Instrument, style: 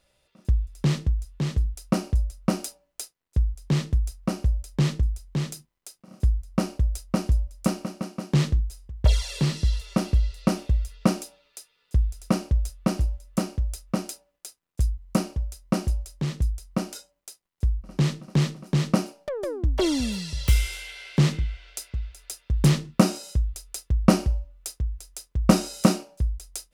drum kit, neworleans